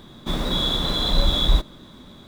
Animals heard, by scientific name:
Oecanthus pellucens